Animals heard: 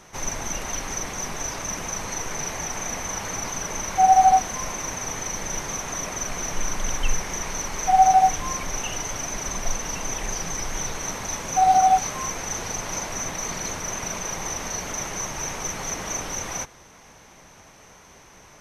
Tropical Boubou